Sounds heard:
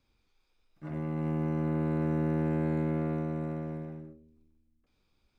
bowed string instrument, musical instrument, music